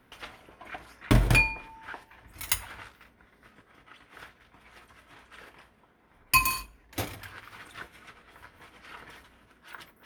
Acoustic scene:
kitchen